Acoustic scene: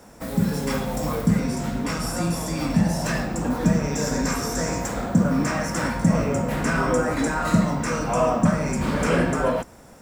restaurant